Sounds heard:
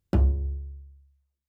bowed string instrument, musical instrument, music